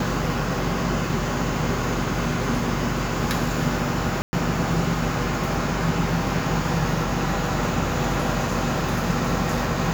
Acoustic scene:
kitchen